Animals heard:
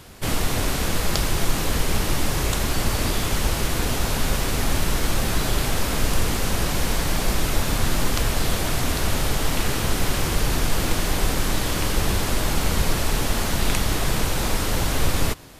Black-throated Green Warbler